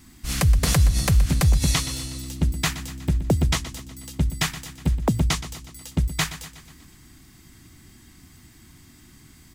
hip hop beat
hop, song, soul